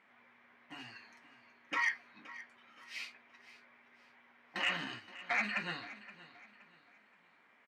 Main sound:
throat clearing